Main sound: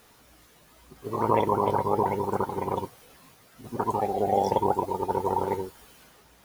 throat clearing